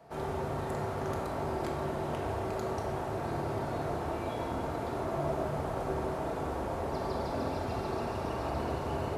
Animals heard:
Northern Flicker, Swamp Sparrow, Wood Thrush